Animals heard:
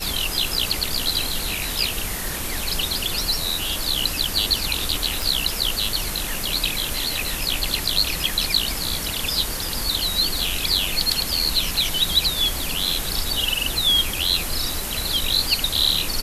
Eurasian Skylark